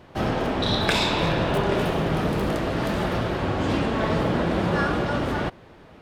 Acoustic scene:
crowded indoor